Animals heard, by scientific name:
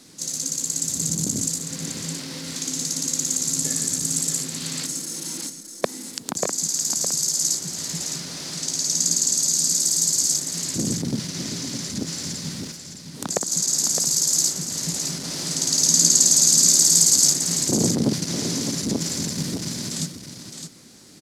Chorthippus biguttulus